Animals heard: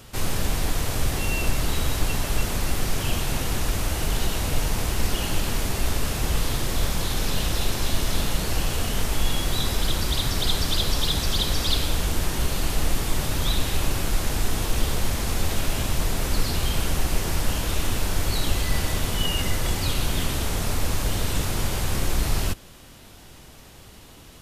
Hermit Thrush, Ovenbird, Red-eyed Vireo